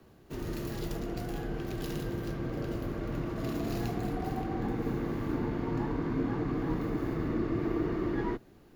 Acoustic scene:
subway